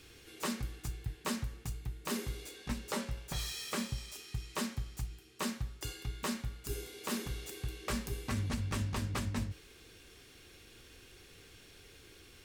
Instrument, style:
drum kit, rock